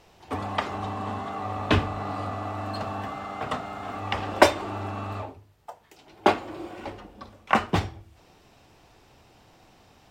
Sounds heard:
coffee machine, cutlery dishes, wardrobe drawer open close